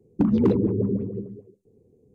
Bubble in water of an aquarium